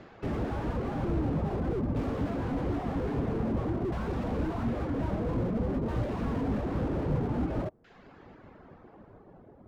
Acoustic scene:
restaurant